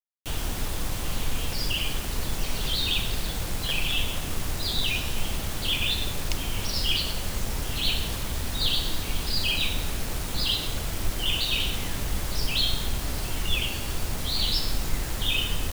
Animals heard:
Black-throated Green Warbler, Red-eyed Vireo